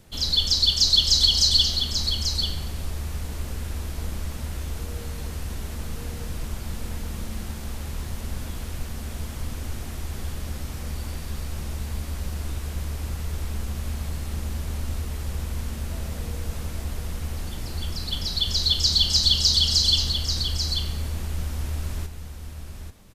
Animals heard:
Black-throated Green Warbler, Mourning Dove, Ovenbird